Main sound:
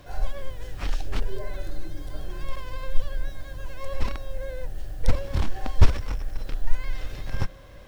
mosquito